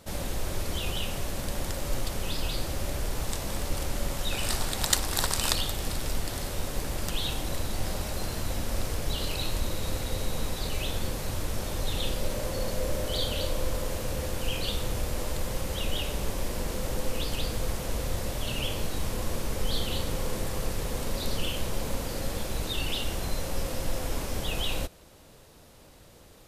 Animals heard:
Red-eyed Vireo, Winter Wren